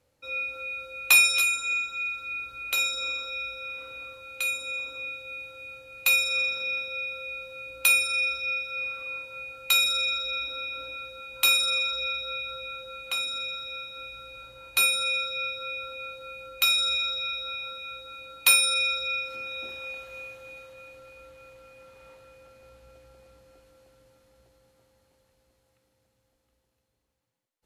old clock bell
Antique clock bell. Recorded with edirol R-09 and external OKM stereo mic.